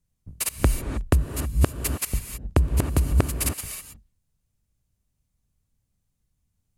7 drumloops created with korg monotron @ recorded with ableton!